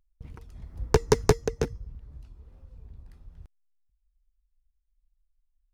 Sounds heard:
tap